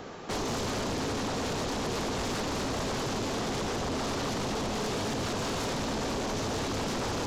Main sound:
fan